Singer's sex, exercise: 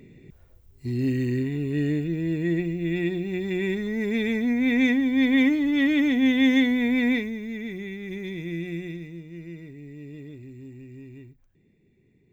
male, scales